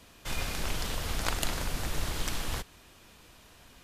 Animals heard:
Wood Thrush